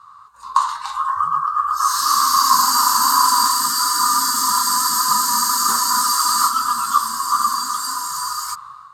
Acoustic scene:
restroom